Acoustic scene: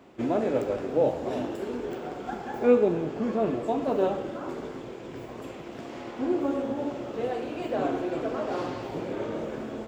crowded indoor